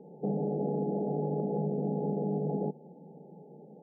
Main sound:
fan